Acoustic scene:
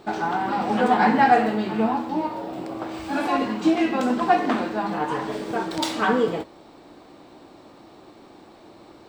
crowded indoor